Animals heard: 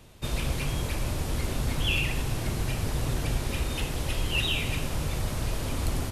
Great Crested Flycatcher, Yellow-throated Vireo